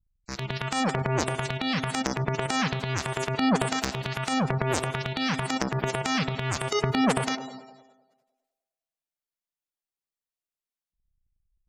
here we go low
hi end synth loop
synth, lead, loop, hard, trance